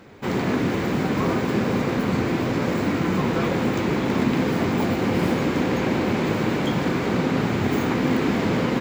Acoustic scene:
subway station